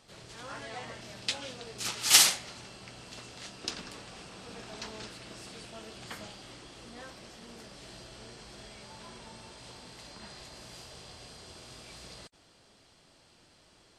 philadelphia cvsbroadst
Inside the CVS on Broad St by the stadiums in Philadelphia recorded with DS-40 and edited in Wavosaur.
city, philadelphia